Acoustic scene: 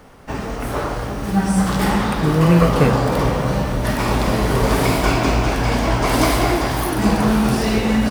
cafe